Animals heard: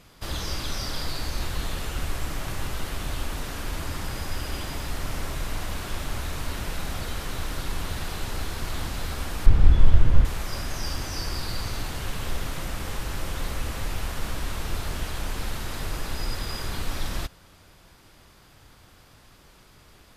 Black-throated Green Warbler, Louisiana Waterthrush, Ovenbird